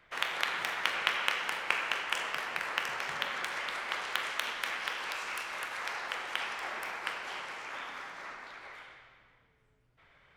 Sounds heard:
applause, clapping, human group actions, hands